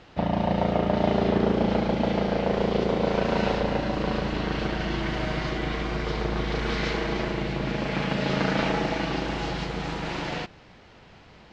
POLICE COPTER OVERHEAD CIRCLES
The same old police helicopter as the other two files - this one circles around for a bit. Please note they weren't looking for me.
police, overhead